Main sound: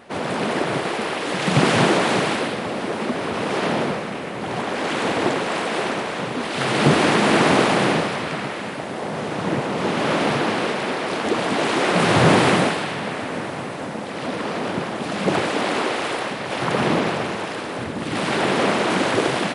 waves